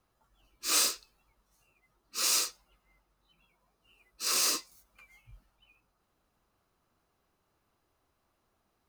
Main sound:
sniff